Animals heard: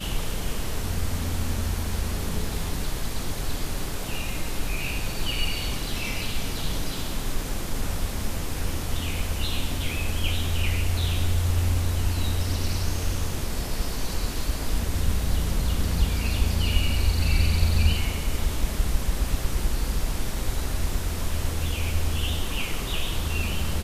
American Robin, Black-throated Blue Warbler, Black-throated Green Warbler, Ovenbird, Pine Warbler, Scarlet Tanager